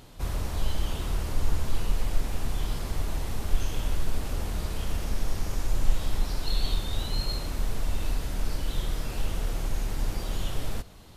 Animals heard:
Eastern Wood pewee, Northern Parula, Red-eyed Vireo